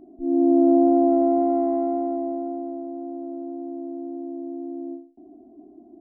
Short Minimoog slowly vibrating pad